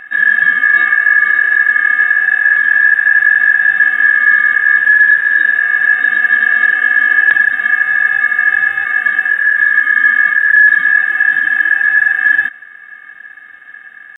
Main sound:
mosquito